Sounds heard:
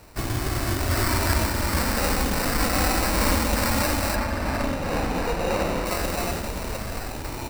fixed-wing aircraft and airplane, aircraft, vehicle